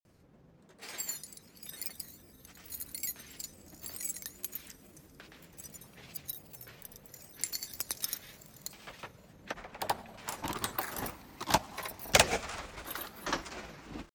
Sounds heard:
door open close, footsteps, keychain